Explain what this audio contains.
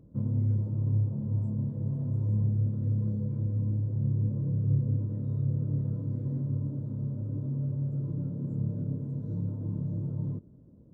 A mysterious soundscape with low, watery tones and flashes of whispering above it.